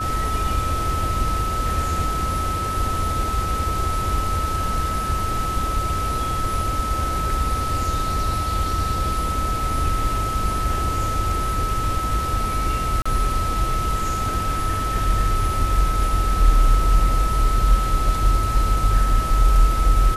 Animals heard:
American Robin, Wood Thrush